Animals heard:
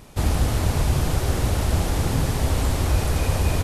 Tufted Titmouse